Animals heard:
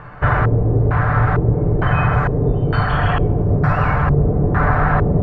American Robin, Wood Thrush